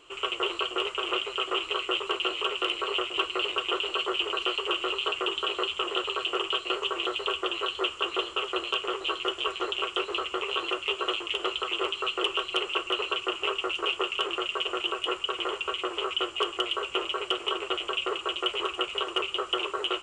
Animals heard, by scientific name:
Boana faber, Sphaenorhynchus surdus